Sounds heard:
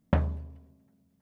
bass drum, drum, percussion, musical instrument, music